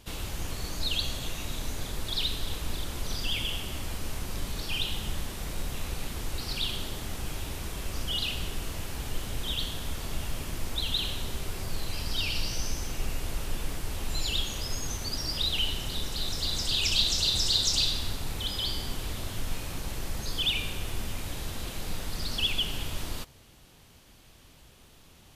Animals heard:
Black-throated Blue Warbler, Brown Creeper, Eastern Wood pewee, Ovenbird, Red-eyed Vireo